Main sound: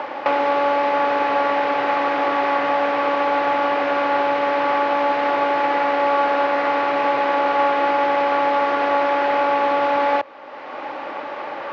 fan